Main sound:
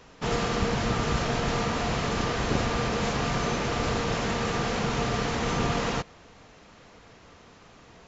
fan